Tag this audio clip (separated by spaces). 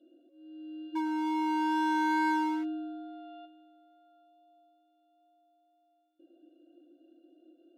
bell tubular